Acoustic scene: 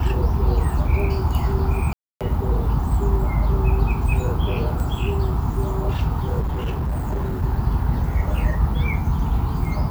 park